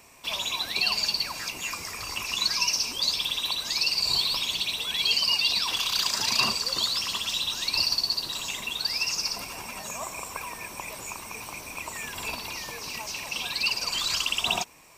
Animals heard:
African Emerald Cuckoo, Spectacled Weaver